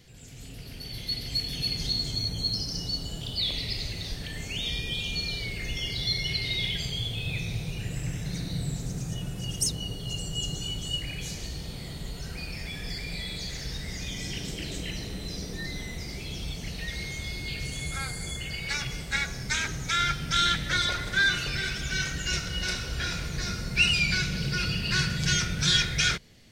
2012 4 13 Red Kite
A flock of crows attacking a couple of Red Kites who are going to build a nest on an tall tree in a forest north of Cologne. Calls of the crows and the excited Kites. Marantz PMD671, Vivanco EM35 on parabolic shield.
predator-bird, birdsong, ravener, raptorial-bird, raptor, crow, kite, bird-of-prey